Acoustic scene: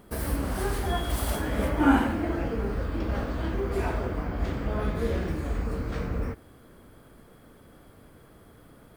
subway station